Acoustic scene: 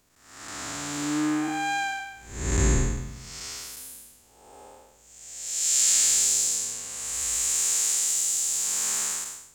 restroom